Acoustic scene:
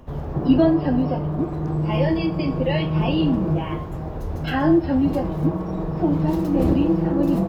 bus